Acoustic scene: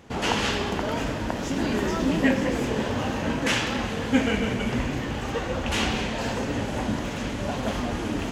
crowded indoor